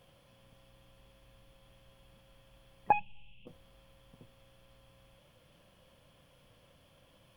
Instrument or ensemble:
electric guitar